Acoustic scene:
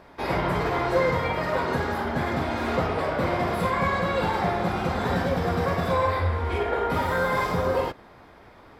crowded indoor